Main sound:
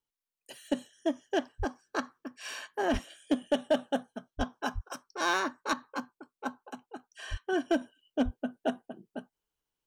laughter